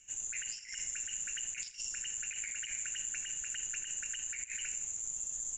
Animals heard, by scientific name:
Dendropsophus minutus, Leptodactylus podicipinus, Pithecopus azureus